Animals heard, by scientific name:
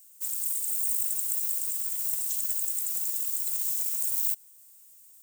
Tettigonia viridissima